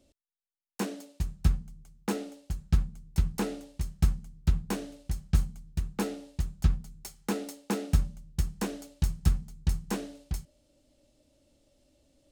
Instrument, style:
drum kit, rock